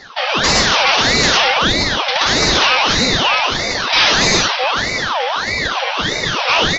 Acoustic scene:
crowded indoor